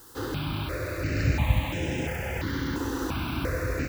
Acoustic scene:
residential area